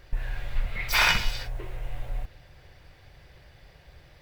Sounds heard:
hiss